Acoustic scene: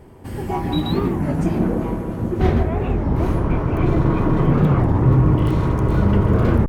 bus